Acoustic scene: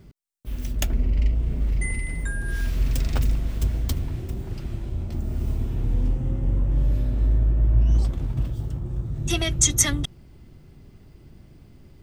car